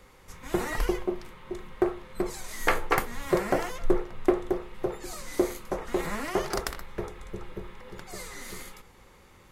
Sonic Postcard AMSP Nataly Eric
AusiasMarch, Barcelona, CityRings, SonicPostcard, Spain